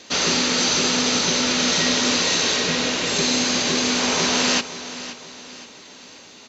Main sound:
slide rail